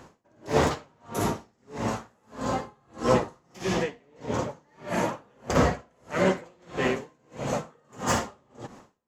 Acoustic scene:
cafe